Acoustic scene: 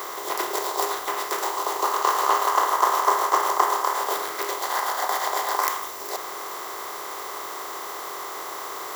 restroom